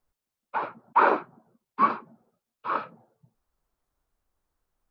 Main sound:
sniff